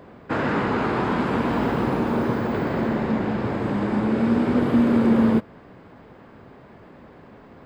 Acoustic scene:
street